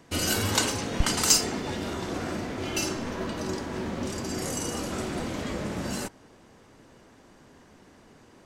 Prater 6 Karussell b
Recordings from "Prater" in vienna.
leisure-park, people, prater, field-recording, vienna